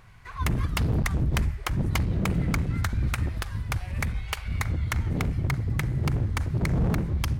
about the school FRLG school bell
school bell with hands
rennes, schoolbell